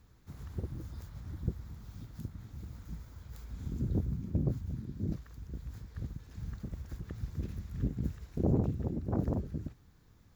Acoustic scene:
residential area